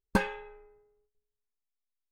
Hitting a metal lid
Hitting the lid of a metal box
lid, hit, thump, metal